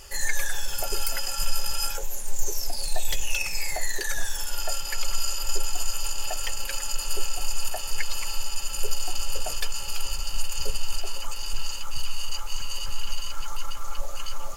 Appliances - Fridge - Portable
Portable fridge hum, turn off, hiss.
appliance, kitchen, cooler, hiss, fridge, refrigerator, hum